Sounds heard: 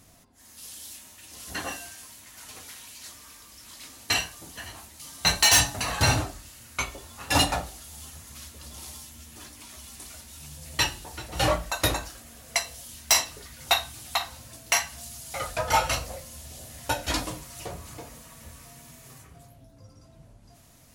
cutlery dishes, phone ringing, running water